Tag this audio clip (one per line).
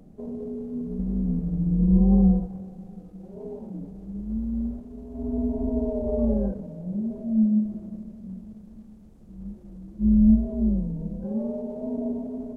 dish
low
pitched
processed
space
water
whale